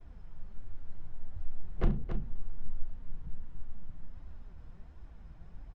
closing car door
close the door of a car, recorded from outside of the vehicle